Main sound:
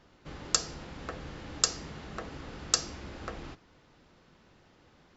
valve